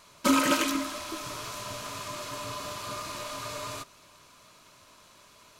This is a standard toilet flush recorded at the hampton inn in West Jefferson, North Carolina, United States, in May 2010.